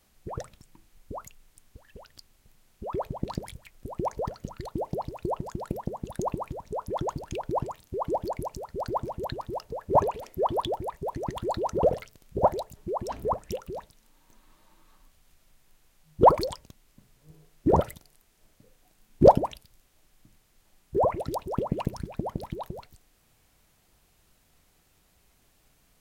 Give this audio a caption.
Recorded with Rode VideomicNTG. Raw so you can edit as you please. Me using a large tube to create bubbles in a sink.